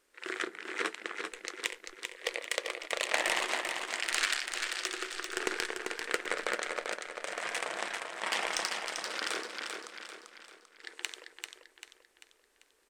hazelnuts in a cylindric plastic box
Hazelnuts shaking and rolling in a cylindric plastic box in a lot of ways.
Recorded by Sony Xperia C5305.
shake, house-recording, plastic, nuts, rolling, hazelnuts, shaking, roll, box